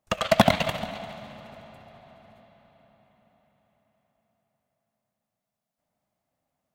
microphone + VST plugins
effect, fx, sfx, sound